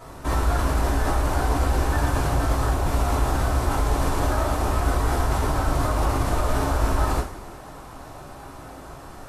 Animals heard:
Canada Goose